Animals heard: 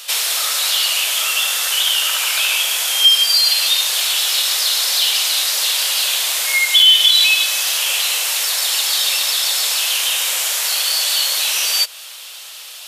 American Crow, Black-throated Green Warbler, Dark-eyed Junco, Hermit Thrush, Ovenbird, Red-eyed Vireo, Scarlet Tanager